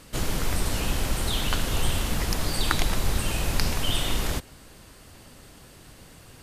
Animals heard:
Blue-headed Vireo